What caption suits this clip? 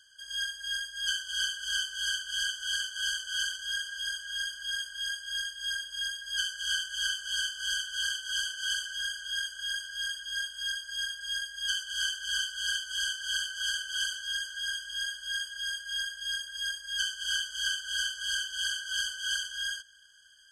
slasher horror
The original user is "memz" and the title they made is "Thriller Score Horror Scene". The only thing I did was rearrange the audio so that it echoes in and out.
If you appreciate the sound, give "memz" the accolades and not me.
eerie, horror, horror-fx, loop, loopable, scary, slasher